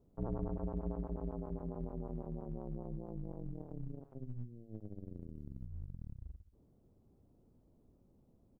A sound made with the Goldwave Expression Evaluator to resemble a failing power generator.